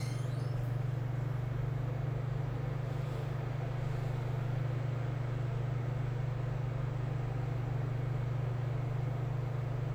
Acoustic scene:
elevator